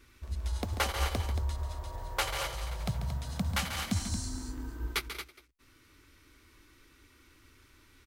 DnB Shifter Beat
A beat made in Logic Pro 9 using Apple Loops (DnB loops) and a bunch of effects and other fun stuff, Enjoy!